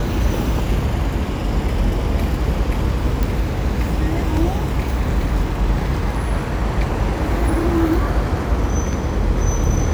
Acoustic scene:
street